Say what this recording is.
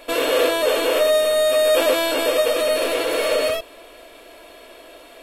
Effect was created with a standard wood violin. I used a tascam DR-05 to record. My sounds are completely free, use them for whatever you'd like.